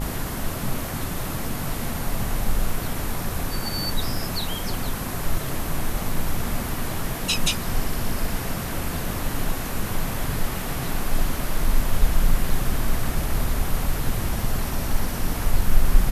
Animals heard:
Dark-eyed Junco, White-crowned Sparrow